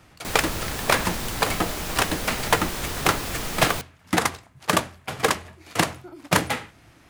Ecole Olivier Métra, Paris. Field recordings made within the school grounds. Pupils tap the tables with their pencil cases.